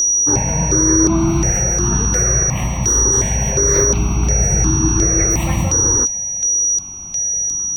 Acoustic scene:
subway